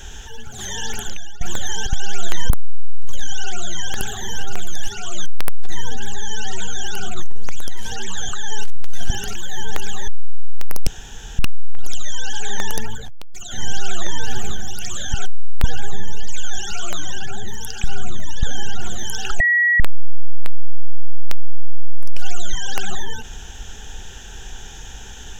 Noise Garden 21
1.This sample is part of the "Noise Garden" sample pack. 2 minutes of pure ambient droning noisescape. Clicks and cracks with some weird noises.
drone, effect, electronic, noise, reaktor, soundscape